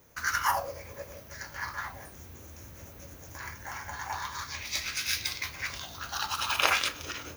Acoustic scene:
restroom